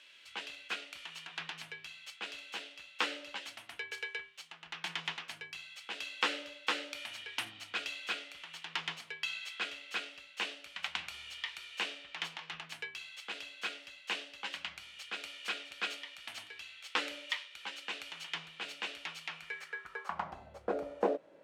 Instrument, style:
drum kit, latin